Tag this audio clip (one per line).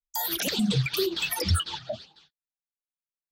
synth
strange